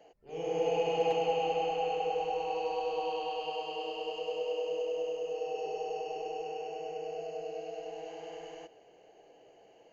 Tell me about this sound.
STUPID OOOOOOOOOHM CHOIR (MORE ECHO AND REVERB)
Same as "STUPID OOOOOOOOOHM CHOIR", but I added echo and reverb to the sound. Recorded with a CA desktop microphone, processed in Audacity.
creepy, echo, idiots, ominous, ooooooooooom, oooooooooooooh, reverb, stupid, stupid-choir, suckers